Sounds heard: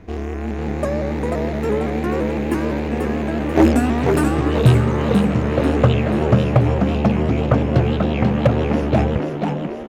musical instrument, music